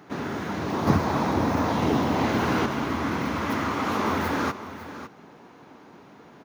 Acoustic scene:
street